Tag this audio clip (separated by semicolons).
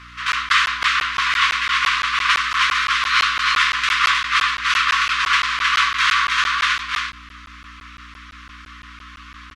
agogo; bateria; batucada; bloco; brazil; caixa; drum; escola; escola-de-samba; percussion; repinique; rio; rio-de-janeiro; samba; samba-school; surdo; tamborim